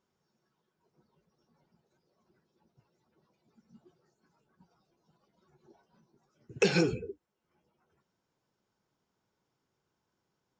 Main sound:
cough